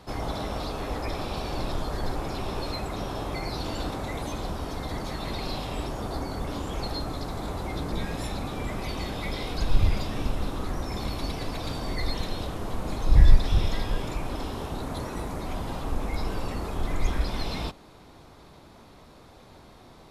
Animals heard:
Red-winged Blackbird, unidentified bird